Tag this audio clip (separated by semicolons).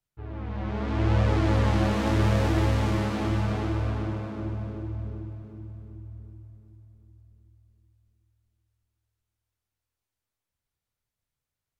80s; effect; pulse; sci-fi; synth